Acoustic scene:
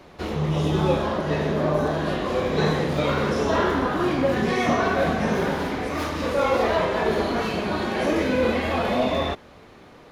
crowded indoor